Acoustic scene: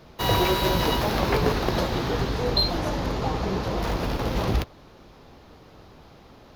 bus